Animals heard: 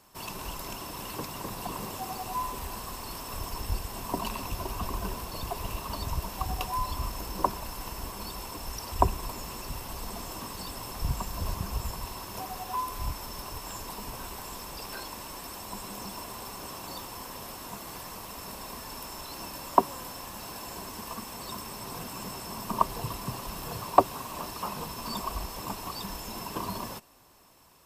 Tropical Boubou